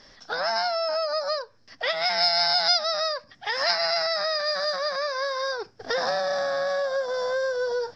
Old Woman Struggling 1
Old Woman Struggling